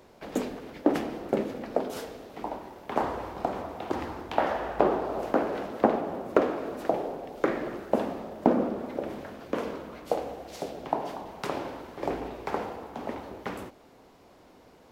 Girl walking using high-heeled shoes.